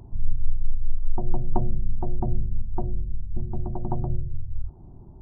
FX SaSc Low Heavy Metal Impacts 01 Hits Metallic Fence Geofon
Low Heavy Metal Impacts 01 Hits Metallic Fence Geofon